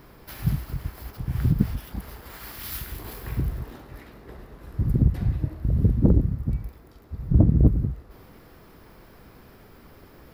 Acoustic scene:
residential area